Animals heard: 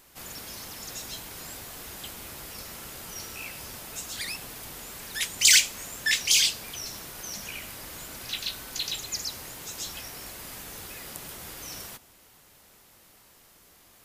Gray-backed Camaroptera, White-browed Sparrow-Weaver